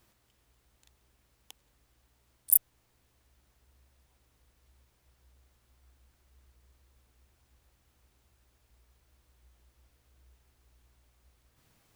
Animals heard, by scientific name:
Pholidoptera griseoaptera